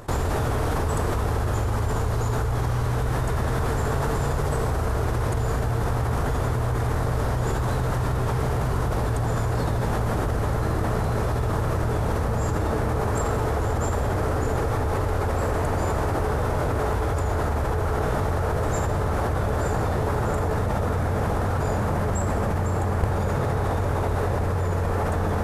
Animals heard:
Black-capped Chickadee